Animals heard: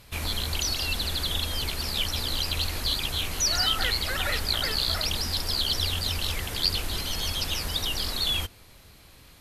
Erckel's Francolin, Eurasian Skylark, Warbling White-eye